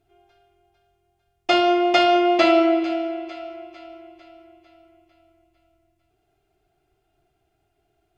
100 12 inch nails piano 01
organic, piano, sound, inch, free, melodic, loop, nails, 12